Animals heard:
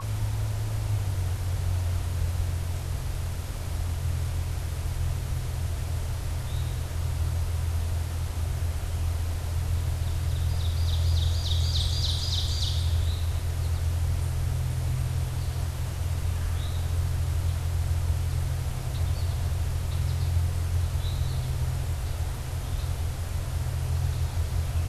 Ovenbird